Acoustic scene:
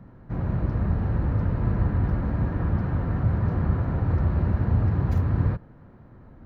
car